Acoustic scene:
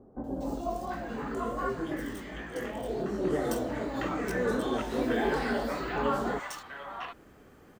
cafe